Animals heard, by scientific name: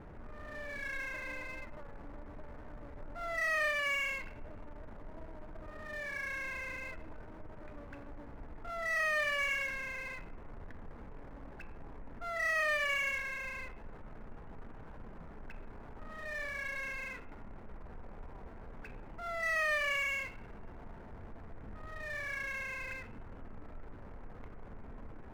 Leptodactylus podicipinus, Physalaemus albonotatus